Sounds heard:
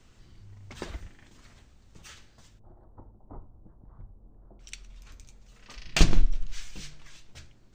door open close, footsteps, keychain